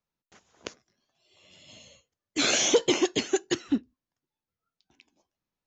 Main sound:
cough